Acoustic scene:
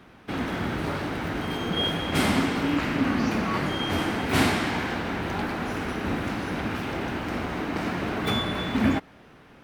subway station